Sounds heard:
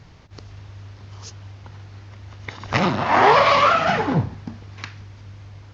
zipper (clothing), domestic sounds and home sounds